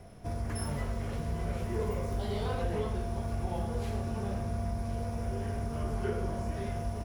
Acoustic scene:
subway station